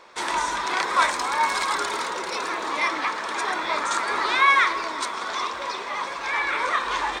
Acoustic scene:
park